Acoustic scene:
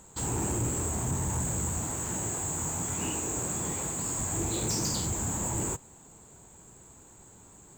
park